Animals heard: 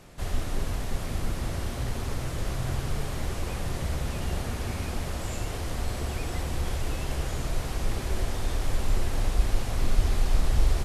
American Robin